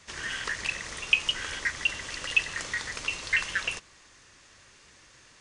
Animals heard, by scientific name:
Boana bischoffi, Elachistocleis bicolor, Scinax perereca, Sphaenorhynchus surdus